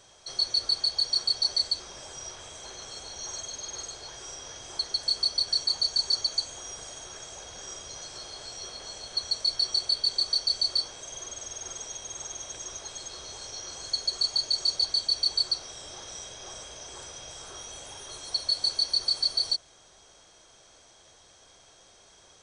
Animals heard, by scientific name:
Leptodactylus notoaktites